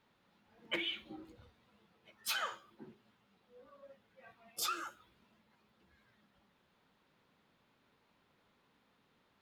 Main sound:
sneeze